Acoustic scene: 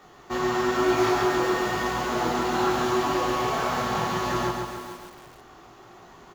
cafe